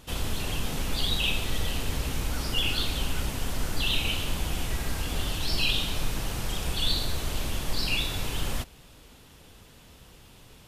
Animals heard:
American Crow, Red-eyed Vireo